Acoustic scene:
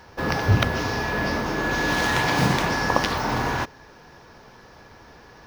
elevator